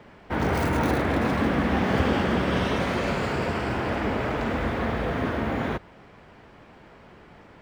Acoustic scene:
street